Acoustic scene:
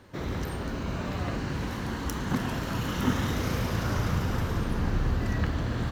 residential area